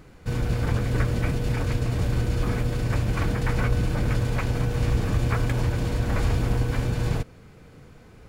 A long recording of my dryer running with a few clothes on. I noticed there were a lot of dryer recordings, but none were very lengthy, so for those of you who need a larger file, here you go!
Recorded on a AT3525 mic
recording, noise, field-recording, clothes, ambiance, laundry, dryer, long, washer, washing-machine